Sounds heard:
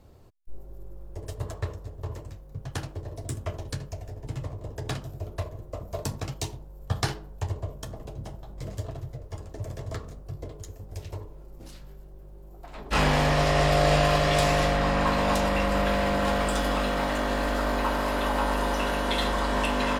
coffee machine, keyboard typing